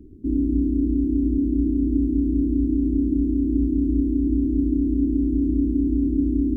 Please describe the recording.
Multiple sounds, some very different, all produced by the same Analog Box circuit. It was a final and closest (I think) attempt to recreate the Star Trek (original series) ship's phaser sound. By changing the frequencies of some of the oscillators (etc.) you can get very different sounding noises out of it. Interestingly, I think this sort of proves (to me, anyway) that multiple different sound effects from ST:TOS were done using the same mechanism, though perhaps with different filters and so on in addition to changing frequency settings. So this is a long-ish sampling from just one such circuit with some phaser-like sounds, some weird sci-fi mechanism sounds, a couple of which bearing some resemblance to the Star Trek astrogator sound, and some lower-pitched ship ambiance or engine types of sounds. When the pitch slowly changes, that is probably from me interacting with the control knobs during recording.
abox, mechanism, phaser, sci-fi, star-trek